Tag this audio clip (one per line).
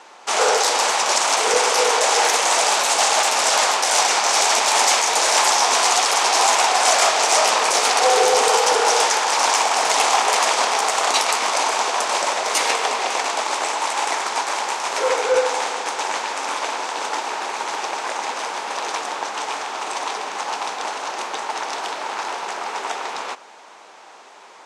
ambient
gallopade
anticopa
field-recording
riot
manifestations
horses